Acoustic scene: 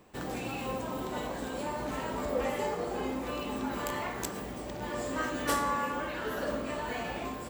cafe